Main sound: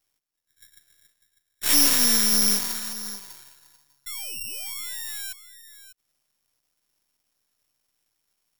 sigh